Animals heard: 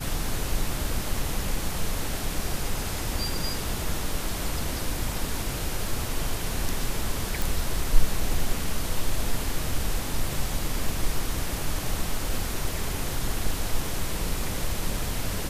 Black-throated Green Warbler